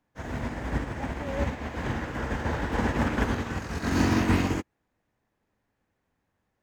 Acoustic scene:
street